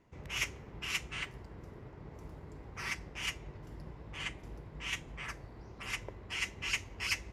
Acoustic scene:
park